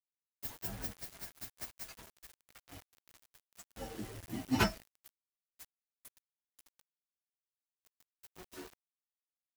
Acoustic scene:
kitchen